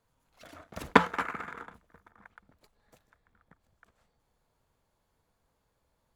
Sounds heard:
skateboard, vehicle